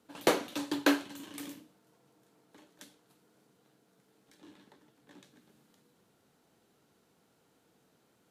Drop Bounce Plastic Bottle
This is a plastic bottle dropping and bouncing